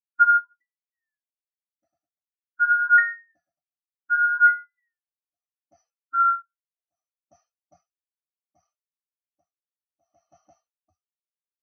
A short clip from my Roland kit. Thanks. :^)